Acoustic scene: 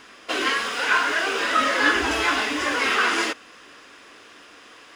restaurant